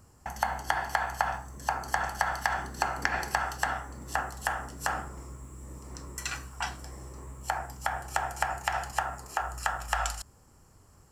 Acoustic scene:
kitchen